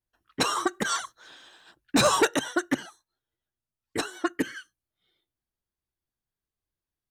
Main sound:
cough